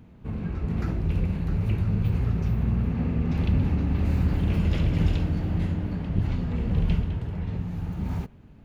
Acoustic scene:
bus